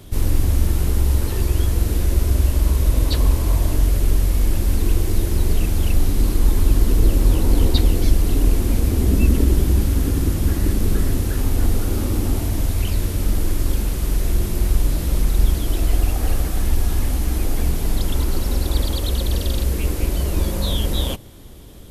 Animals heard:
Erckel's Francolin, Eurasian Skylark, Hawaii Amakihi, House Finch, Japanese Bush Warbler, Warbling White-eye